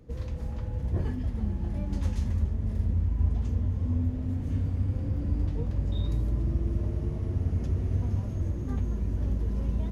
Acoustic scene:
bus